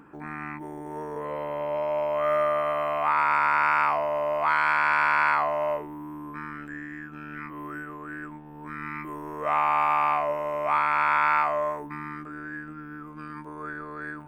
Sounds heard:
singing, human voice